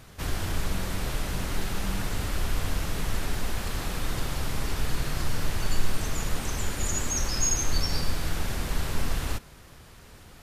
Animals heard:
Blackburnian Warbler, Brown Creeper